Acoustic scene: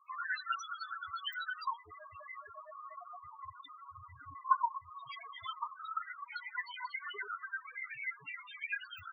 restroom